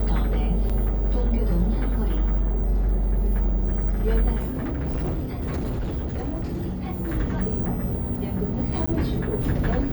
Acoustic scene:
bus